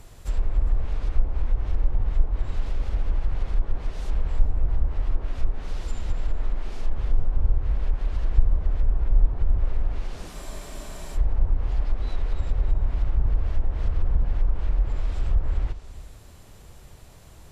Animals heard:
Golden-crowned Kinglet, Mountain Chickadee